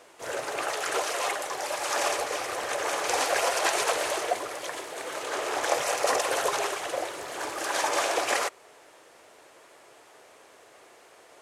LS100051-Elbe-boat-passing-EQ
Field-recording of the river Elbe, near Blankenese: a big boat passes by from the left to the right, making more waves hitting the shore.
Recorded with an Olympus LS-10, EQ-filtered (mainly low cut, high cut to reduce noise) in Logic Pro 9
field-recording, filmsoundhamburg, hamburg, river, water